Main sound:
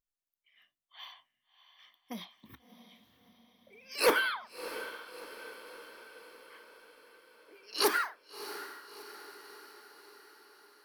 sneeze